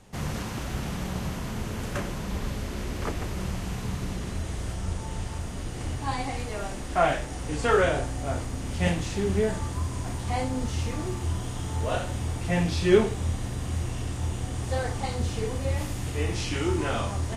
Sounds of the city and suburbs recorded with Olympus DS-40 with Sony ECMDS70P. Inside a pizza joint looking for the elusive "kenshu".
pizza, restaurant, field-recording